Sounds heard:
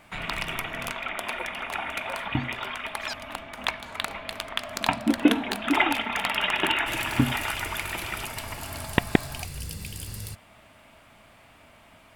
toilet flush, domestic sounds and home sounds